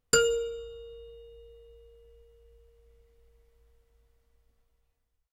Michelsonne 70 Bb3 f
multisample pack of a collection piano toy from the 50's (MICHELSONNE)
collection, michelsonne, piano, toy